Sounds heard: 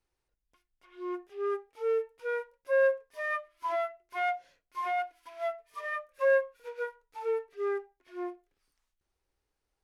wind instrument and woodwind instrument, musical instrument, music